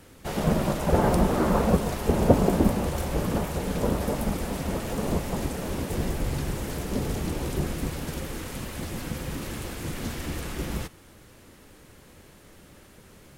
suburban rain
A thunderstorm in the suburbs. Rain falling on streets, with occasional cars going by, and thunder.
thunder, rain, weather, storm, lightning, urban